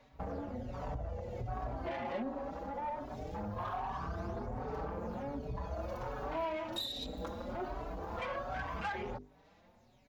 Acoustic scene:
crowded indoor